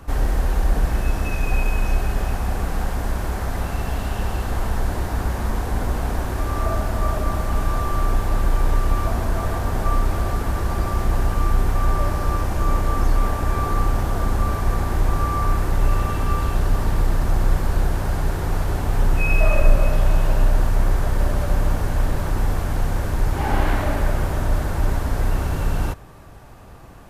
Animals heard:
Northern Parula, Red-winged Blackbird, Unknown